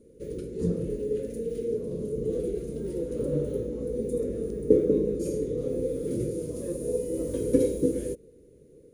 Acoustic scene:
cafe